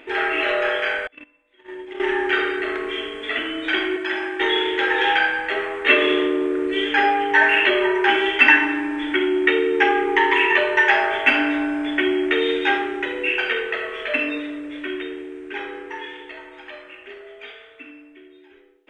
Slow music box
horizontal-localization, sound-localization, out-of-head-localization, dummy-head, front-back-localization, test, 3D, binaural, localization, binaural-imaging, headphones